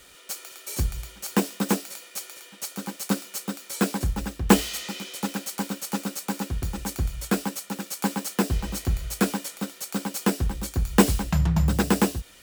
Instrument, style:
drum kit, jazz